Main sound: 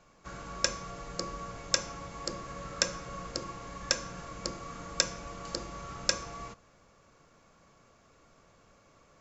valve